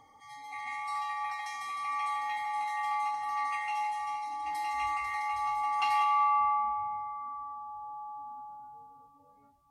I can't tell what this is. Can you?
These are sounds made by hitting gas bottles (Helium, Nitrous Oxide, Oxygen etc) in a Hospital in Kent, England.
bottle, gas, gong, hospital, metal, percussion